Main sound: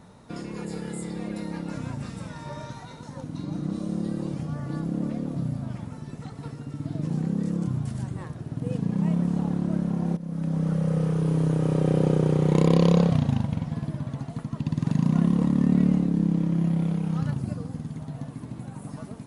motorcycle